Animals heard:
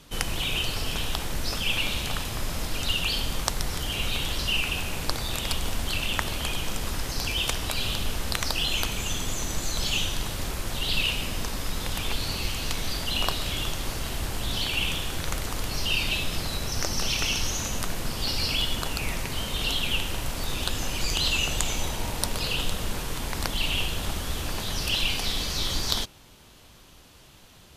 Black-and-white Warbler, Black-throated Blue Warbler, Ovenbird, Red-eyed Vireo, Wood Thrush